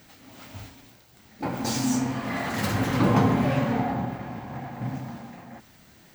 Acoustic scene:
elevator